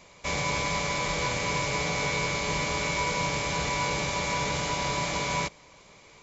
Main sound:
pump